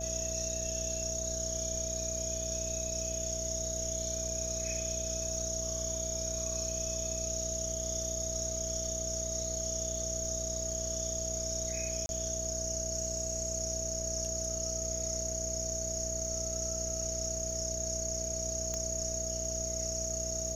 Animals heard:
Amazonian Barred-Woodcreeper, Black-faced Antthrush, Gray-cowled Wood-Rail, Gray-fronted Dove, Great Antshrike, Little Tinamou, unidentified bird